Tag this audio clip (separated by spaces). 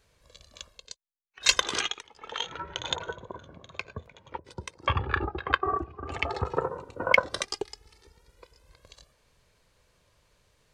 congelacion cool-breeze efecto effect freezing sound-design